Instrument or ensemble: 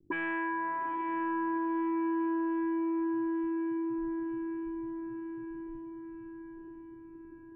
strumstick